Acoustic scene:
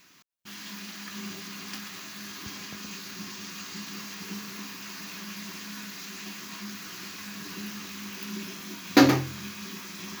restroom